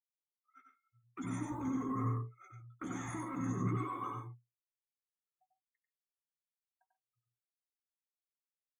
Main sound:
cough